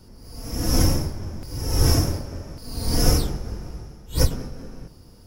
hmmmm, pulse wave setting..... and envelope's. w00t.